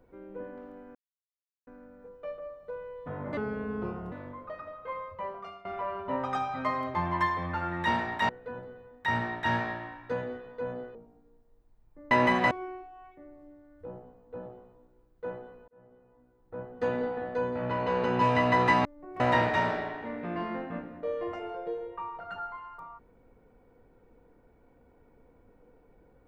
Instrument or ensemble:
solo piano